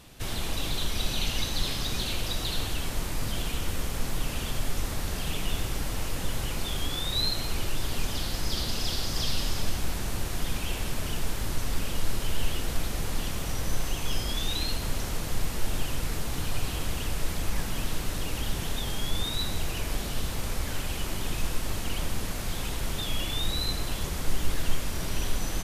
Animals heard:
Black-throated Green Warbler, Eastern Wood pewee, Ovenbird, Red-eyed Vireo